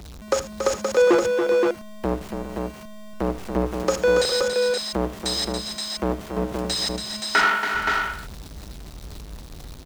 This loop has been created using program garageband 3 using a drum kitharder of the same program